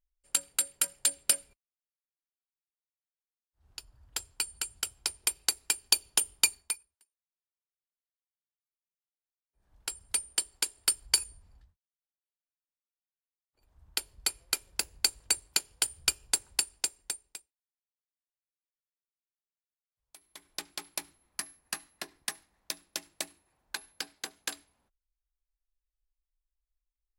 14GNechvatalovaJ-chisel
middle distance, outdoors
close distance outdoors
Recorded on ZOOM H1 recorder
CZ, Czech, differt-anngle-knocking-on-concrete, knocking-on-concrete, Pansk, Panska, three-knocks